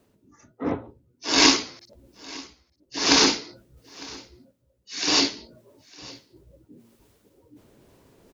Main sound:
sneeze